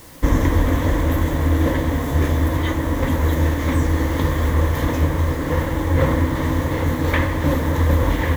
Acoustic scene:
subway